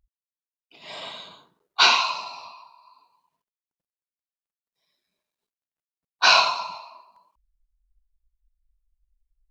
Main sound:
sigh